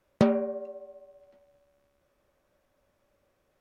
hi rack tom funk
My highest tom hit with half muffle.
drums, floor, funk, live, punk, rack, recording, rock, tom, toms